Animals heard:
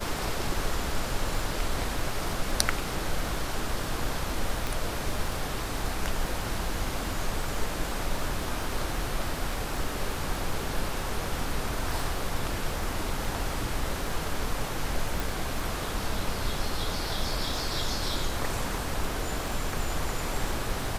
Blackburnian Warbler, Golden-crowned Kinglet, Ovenbird